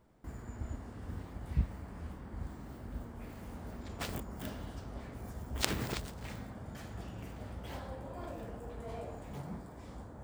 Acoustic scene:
residential area